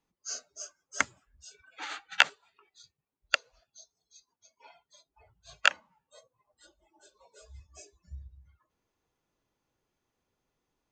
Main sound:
sniff